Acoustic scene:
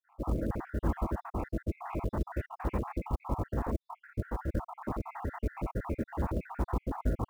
park